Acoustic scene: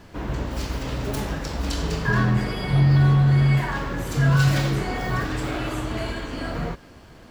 cafe